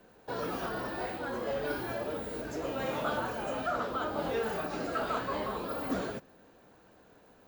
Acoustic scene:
crowded indoor